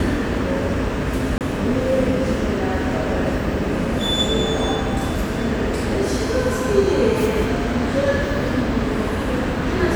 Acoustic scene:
subway station